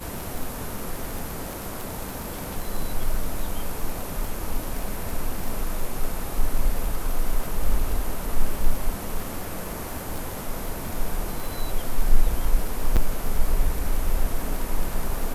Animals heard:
White-crowned Sparrow